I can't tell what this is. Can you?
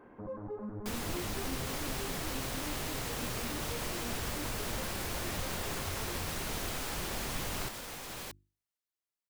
The Light 2
Compressed effect on synth sequence. Its supposed to pan from left to right but you can add that effect on your own if you want.